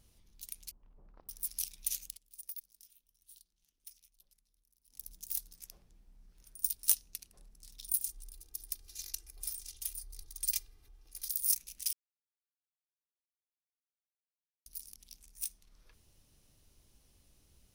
handling quarters
picking up and holding several quarters
change, currency, metallic, handling, pick-up, quarters, metal, coin, quarter, money, cash, coins